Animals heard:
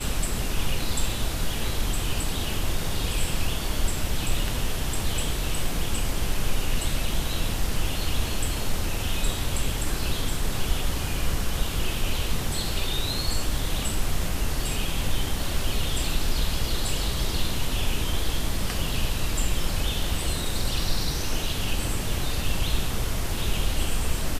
Black-throated Blue Warbler, Eastern Wood pewee, Ovenbird, Red-eyed Vireo, Unknown